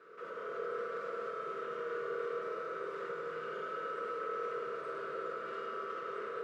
Coal supply on a conveyor belt. Please write in the comments where you used this sound. Thanks!